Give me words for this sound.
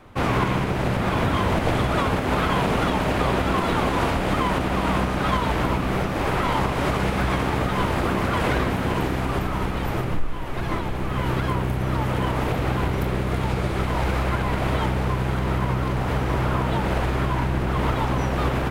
Windy day at the Getaria beach with seagulls flying, Euskadi
Día ventoso en la playa de Getaria con algunas gaviotas volando cerca, Euskadi
Zoom H4n